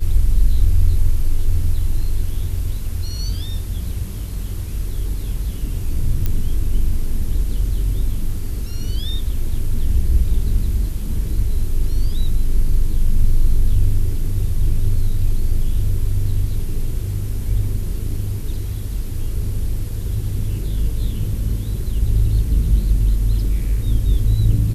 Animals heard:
Eurasian Skylark, Hawaii Amakihi